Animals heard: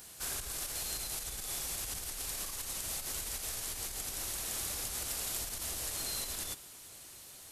Black-capped Chickadee, Red-bellied Woodpecker